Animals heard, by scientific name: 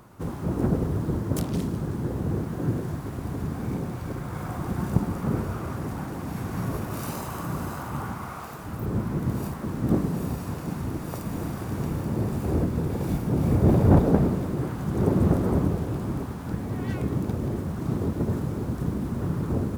Chorthippus yersini